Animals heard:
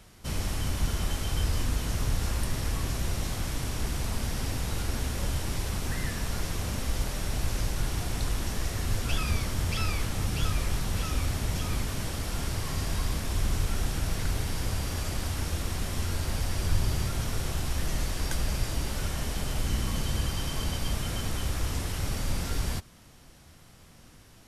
Brown Jay, Long-tailed Manakin